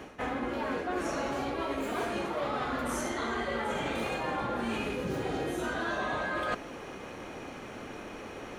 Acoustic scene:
crowded indoor